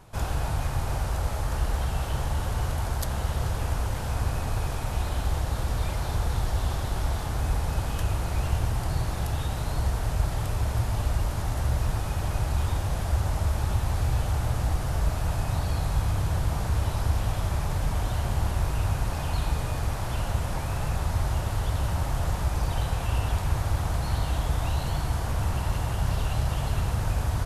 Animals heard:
Eastern Wood-Pewee, Great Crested Flycatcher